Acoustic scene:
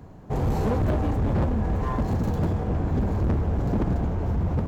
bus